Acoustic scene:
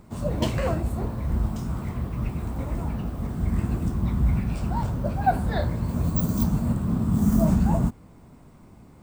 park